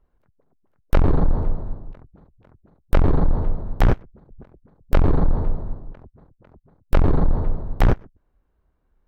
A four bar electronic loop at 120 bpm created with the Massive ensemble within Reaktor 5 from Native Instruments. A loop with an industrial electro feel. Normalised and mastered using several plugins within Cubase SX.